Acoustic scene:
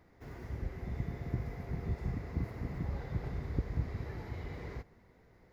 subway station